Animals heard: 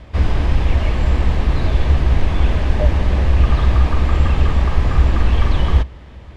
Blue-headed Vireo, Cedar Waxwing, Yellow-bellied Sapsucker